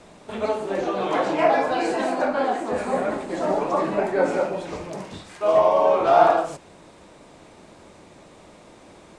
22.03.2016: around 1.00 p.m. at the Oskar Kolberg Institute in Poznań (Poland). The jubelee of 90 birthday of professor Bogusław Linette (musicologist and ethnographer). Paricipants of the event are singing two traditional Polish songs - "Sto lat" and "Niech mu gwiazdka pomyślności". "Sto lat" (One Hundred Years) is a traditional Polish song that is sung to express good wishes, good health and long life to a person. It is also a common way of wishing someone a happy birthday in Polish. The song's author and exact origin are unattributed. The song is sung both at informal gatherings (such as birthdays or name days) or at formal events, such as weddings. Frequently, the song "Niech im gwiazdka pomyślności" will be sung afterwards, excluding kids' parties, as the song makes reference to alcohol consumption. The song serves the equivalent function of "Happy Birthday To You" or "For He's a Jolly Good Fellow".
lYRICS:
Sto lat, sto lat,
Niech żyje, żyje nam.
Sto lat, sto lat,